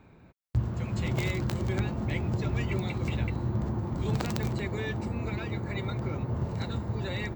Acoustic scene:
car